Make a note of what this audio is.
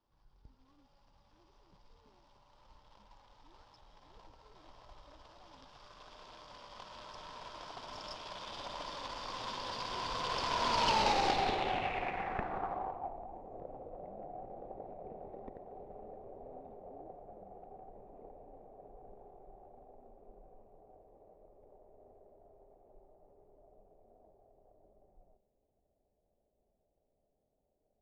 Field-recording of a remote controled miniature bulldozer scooping sand at a playground.
Recorded with Zoom H1
machine, electric, motor, controled, remote, Buldozer, engine, minuature